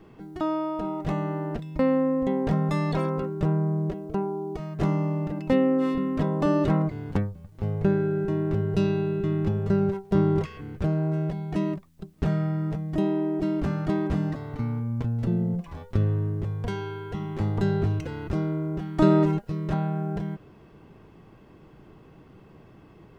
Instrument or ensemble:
acoustic guitar